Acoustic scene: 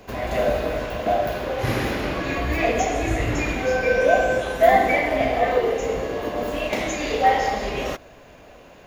subway station